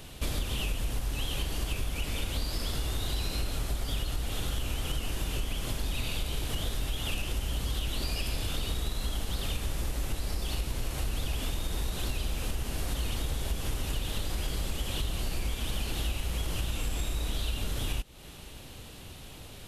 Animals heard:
Eastern Wood-Pewee, Red-eyed Vireo